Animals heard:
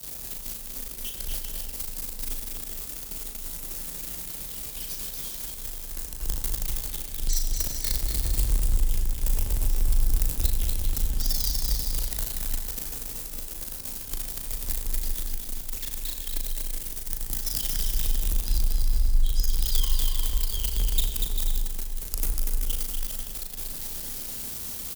Hawaii Amakihi